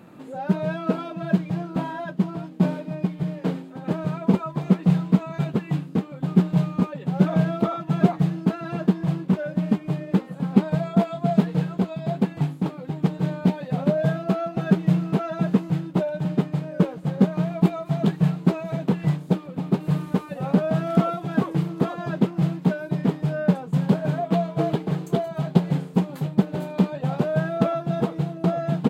Berber Music Dessert South Marokko
A piece from a Berber tribe of South Marokko. It tells a sad story about a bride who has to go in another village and leave her family to marry.
Atmosphere, Country, Marokko, Public, Travel